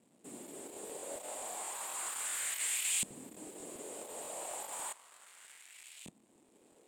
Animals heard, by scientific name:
Pholidoptera griseoaptera